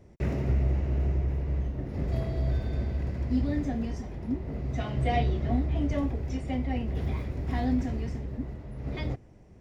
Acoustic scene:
bus